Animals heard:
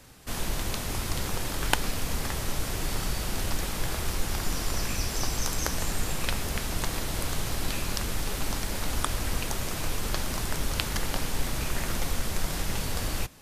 Black-throated Green Warbler, Blackburnian Warbler